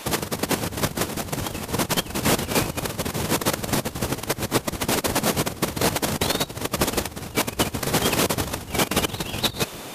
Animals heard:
American Robin, Hermit Thrush, Ovenbird, Purple Finch